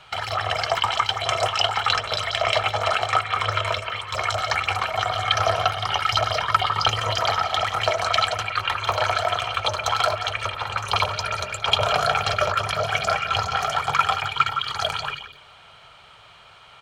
By request.
Water poured into a plastic half-gallon (about 2L) container.
AKG condenser microphone M-Audio Delta AP